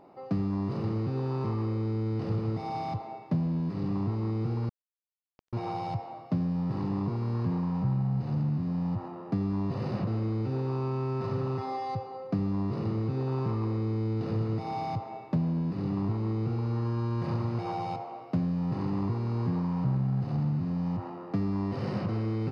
slow deep synth loop with minimal beat.